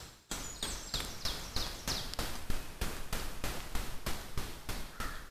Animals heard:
American Crow, Blackburnian Warbler, Ovenbird